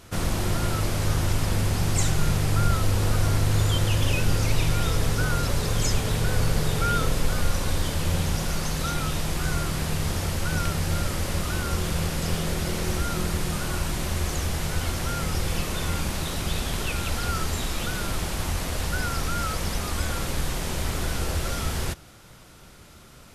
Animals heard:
Blue-gray Tanager, Laughing Falcon